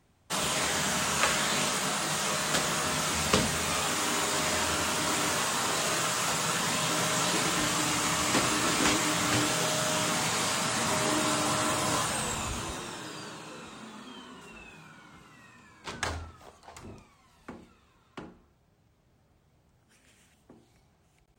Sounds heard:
vacuum cleaner, window open close